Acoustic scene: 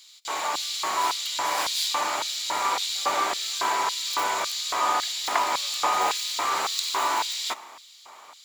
cafe